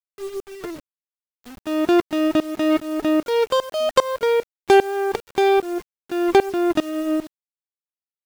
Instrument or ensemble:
acoustic guitar